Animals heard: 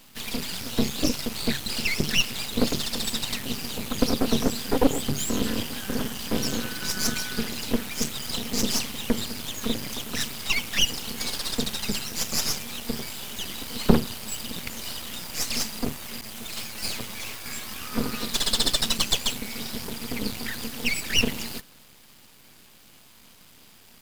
Common Bulbul, Mariqua Sunbird, Red-cheeked Cordonbleu, Tawny-flanked Prinia